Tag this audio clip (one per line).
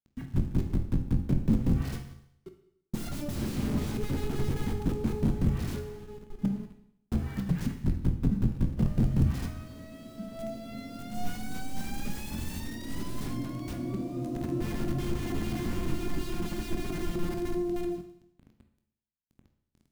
Aalbers
Calidoscopi19
SantAndreu
SaraFontan
Soundscapes